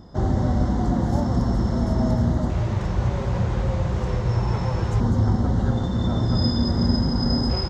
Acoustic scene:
subway